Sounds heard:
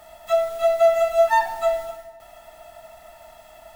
bowed string instrument, musical instrument, music